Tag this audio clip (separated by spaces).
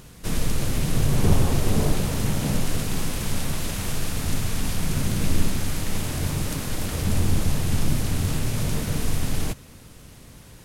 foliage rain thunder wind